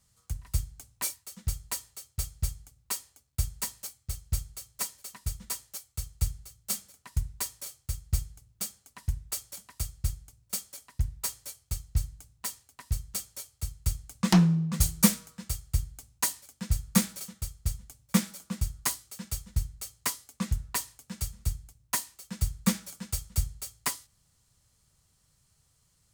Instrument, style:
drum kit, middleeastern